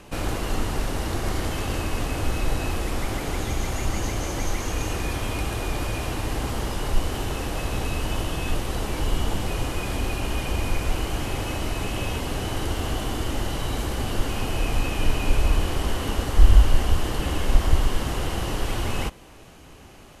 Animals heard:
Black-capped Chickadee, Northern Cardinal, Tufted Titmouse